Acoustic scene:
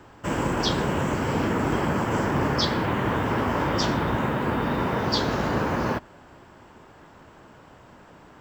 residential area